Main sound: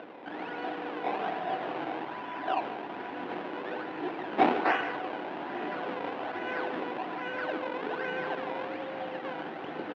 mosquito